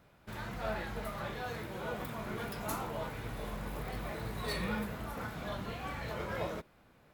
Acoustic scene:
restaurant